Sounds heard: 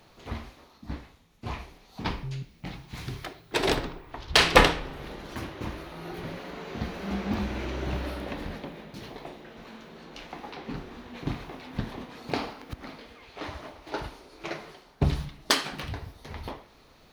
door open close, footsteps, light switch, phone ringing, window open close